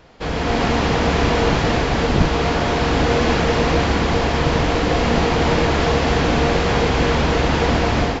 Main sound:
fan